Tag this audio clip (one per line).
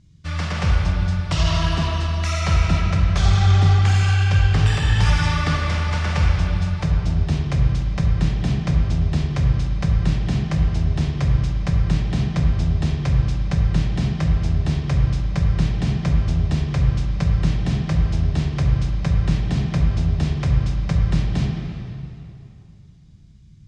120
Acoustic
Backing
Bass
BPM
Drums
Electro
Free
Guitar
Loops
Music
Rhythm
Rock
Synthesizer